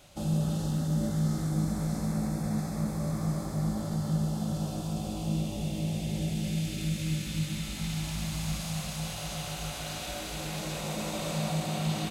Scary Halloween sound
A droning science fiction or haunting horror spooky droning sound with a wahwah fading in and out several times. Great for Halloween.
Recorded on a Samsung Galaxy S3 (processed in Audacity)
creepy, dark, drama, dramatic, drone, Gothic, haunted, haunting, horror, phantom, scary, sci-fi, sinister, space, spooky, suspense, terrifying, terror, weird